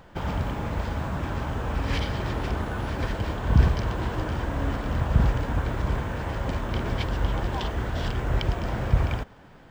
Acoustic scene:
residential area